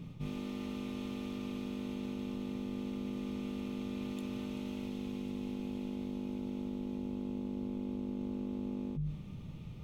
Recorded with Zoom H4. Made with an electric guitar and an amplifier.